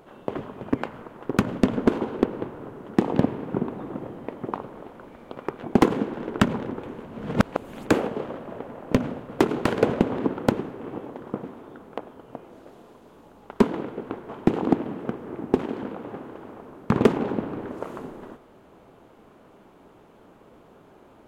Ilotulitus Uudenvuoden aattona pienellä paikkakunnalla. Ilotulitusrakettien pauketta, välillä voimakkaita paukkuja. Joitain kaukaisia ihmisääniä.
Paikka/Place: Suomi / Finland / Vihti, Nummela
Aika/Date: 31.12.1992